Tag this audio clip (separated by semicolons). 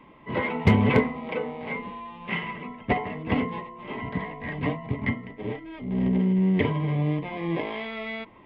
guitar; lo-fi; prepared-guitar